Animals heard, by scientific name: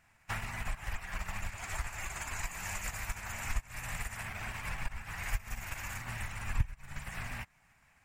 Chorthippus biguttulus